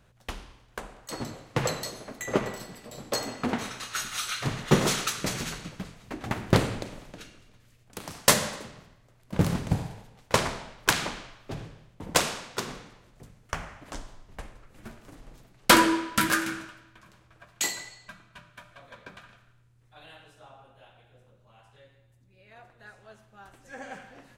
room ransack 2
A recording made of the stage manager and director pretending to be nazi officers searching for valuables in an apartment on the set of a production of The Diary of Anne Frank.
Stomping, knocking things over, pushing things around. Opening and closing drawers, but not actually breaking anything.
This recording was cut short as a plastic bowl was knocked over, making a distinctly anachronistic sound...
(recently renamed)
bowl, frank, tableware, stomp, crash, clatter, anne, violence, silverware, glass, ransack, plastic